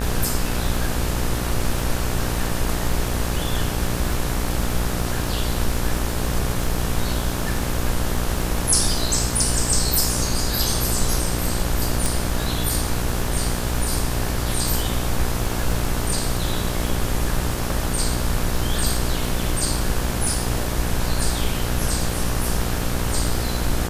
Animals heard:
Eastern Chipmunk